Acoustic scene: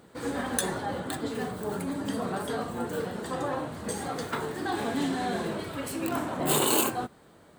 restaurant